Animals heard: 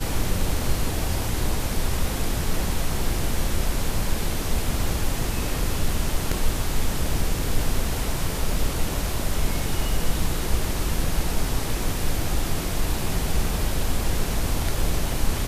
Hermit Thrush